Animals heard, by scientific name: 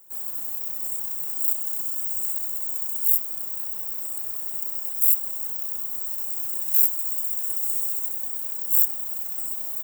Leptophyes punctatissima